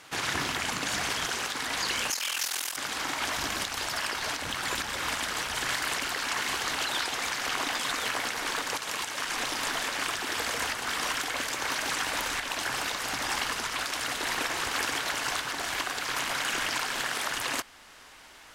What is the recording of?
20070504.Sierra.stream.04
A stream in Sierra Morena (S Spain), bird calls in background
field-recording, nature, water